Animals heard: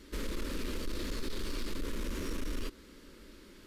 Black-throated Green Warbler, Ovenbird